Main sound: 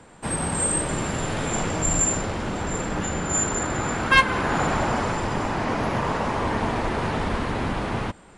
siren